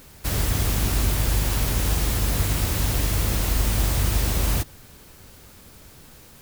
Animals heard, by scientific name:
Poecilimon jonicus